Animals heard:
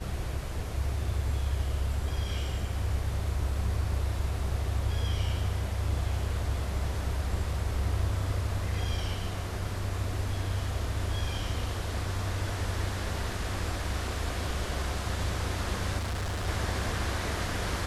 Blue Jay